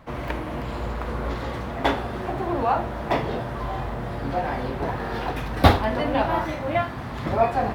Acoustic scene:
cafe